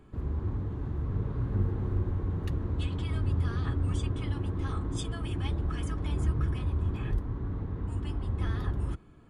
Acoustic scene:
car